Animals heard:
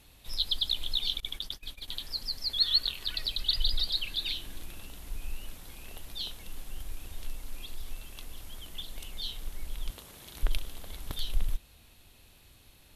Erckel's Francolin, Eurasian Skylark, Red-billed Leiothrix